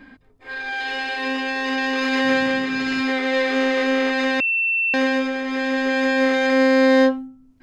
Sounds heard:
bowed string instrument, musical instrument, music